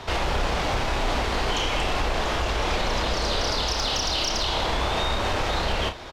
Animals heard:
Eastern Wood pewee, Ovenbird, Red-eyed Vireo